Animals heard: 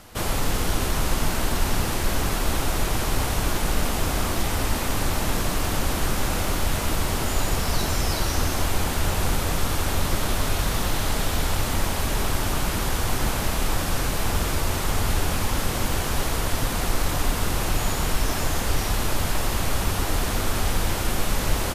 Black-throated Blue Warbler, Brown Creeper, Ovenbird